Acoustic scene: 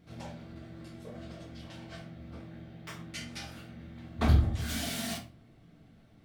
restroom